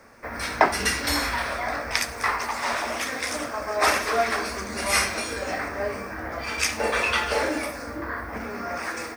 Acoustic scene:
cafe